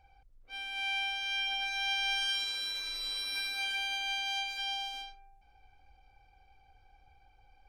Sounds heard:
bowed string instrument, musical instrument, music